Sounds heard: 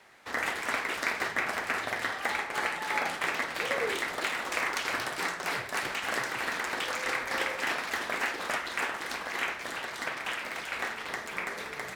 applause, human group actions